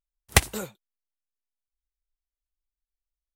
Impact Male Voice